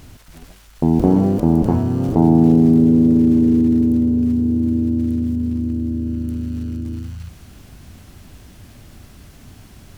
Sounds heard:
guitar, plucked string instrument, musical instrument, music